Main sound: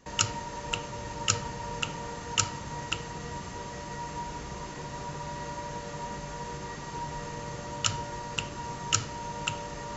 valve